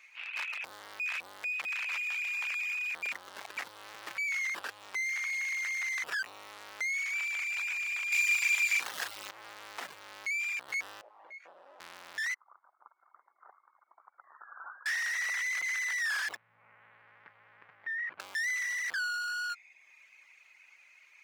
radio circuit bending 2
Noisy sounds recorded from a circuit-bent radio transistor
ciruit-bending, lo-fi, radio